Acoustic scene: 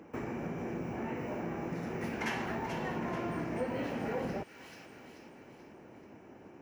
cafe